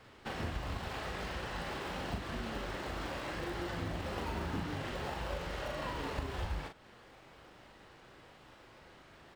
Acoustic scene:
park